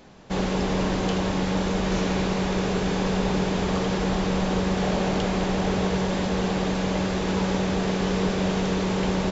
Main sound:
pump